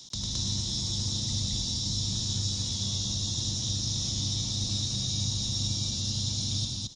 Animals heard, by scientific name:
Psaltoda plaga